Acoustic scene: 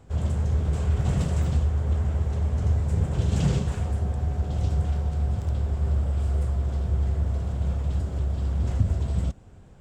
bus